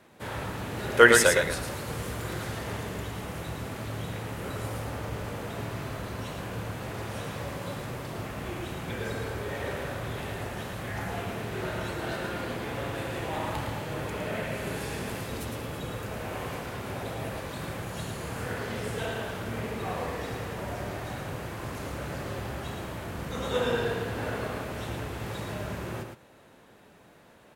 FL-Miami-Westin-Conference-Hallway-Room-tone
FL Miami Westin conference hallway room tone. Zoom H4n
Conference, FL, Hallway, Miami, Room-tone, Westin